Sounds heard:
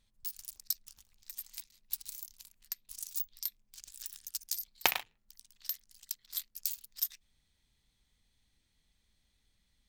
coin (dropping), domestic sounds and home sounds